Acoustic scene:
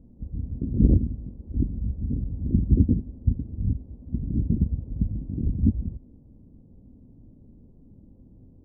residential area